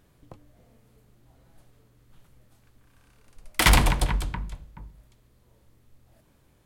College door slam
a more aggressive closing of E203's door
shut, wooden, door, slam